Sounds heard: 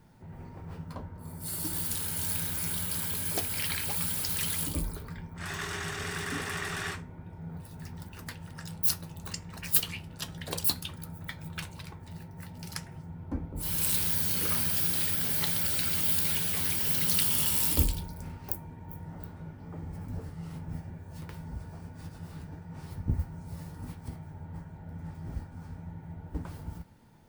running water